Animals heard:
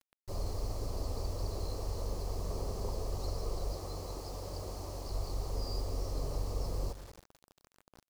Eurasian Skylark